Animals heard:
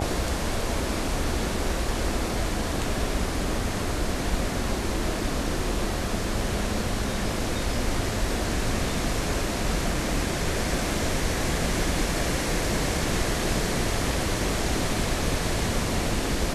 Song Sparrow